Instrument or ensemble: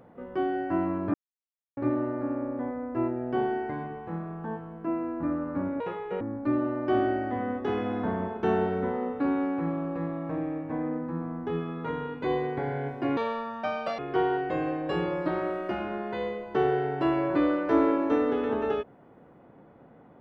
solo piano